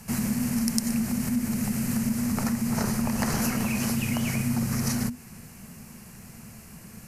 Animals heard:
Purple Finch